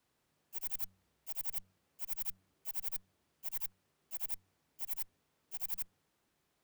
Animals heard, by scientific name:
Platycleis grisea